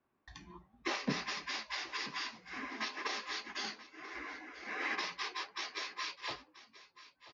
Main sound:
sniff